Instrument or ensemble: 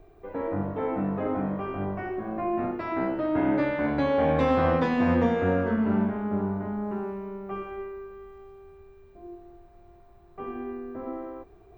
solo piano